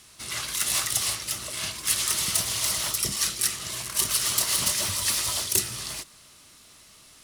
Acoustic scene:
kitchen